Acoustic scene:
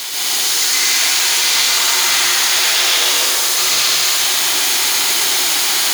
restroom